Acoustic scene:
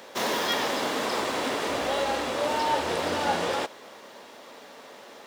residential area